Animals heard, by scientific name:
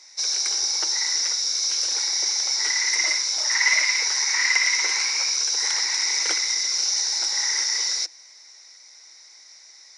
Boana albopunctata, Boana lundii